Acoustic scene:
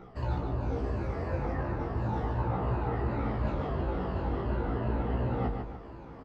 street